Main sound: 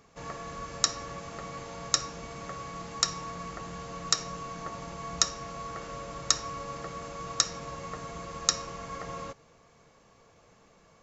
valve